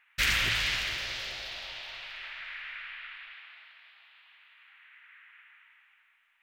Future Impact
An experimental impact sound made in absynth 5 and alchemy.
electronic, transition, digital, impact, fx, sci-fi, hit, future, effect